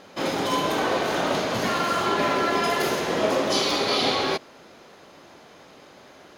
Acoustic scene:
subway station